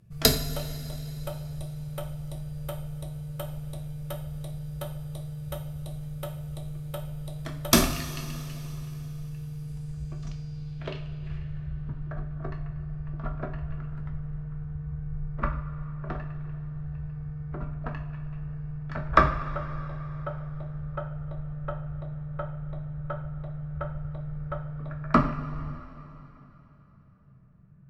Turning on and off the turn signal.
cockpit, car, turn, signal